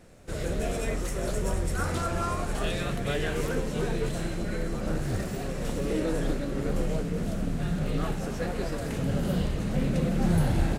Fleamarket at Feria St (known also as 'El Jueves') in Seville, voices speaking in Spanish. Recorded during the filming of the documentary 'El caracol y el laberinto' (The Snail and the labyrinth) by Minimal Films. Shure WL183 into Olympus LS10 recorder.